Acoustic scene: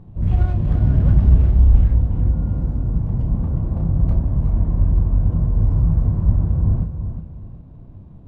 car